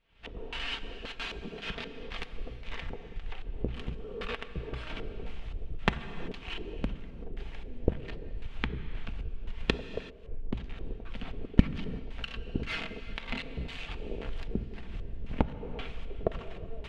knakande trä + fotspår 1
Creaking some tree. Recorded with Zoom H4.
creaking, tree